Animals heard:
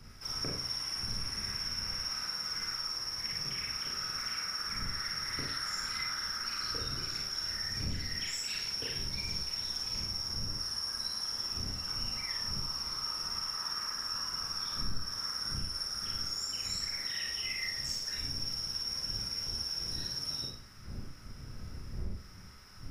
African Bare-eyed Thrush, Red-cheeked Cordonbleu, White-browed Sparrow-Weaver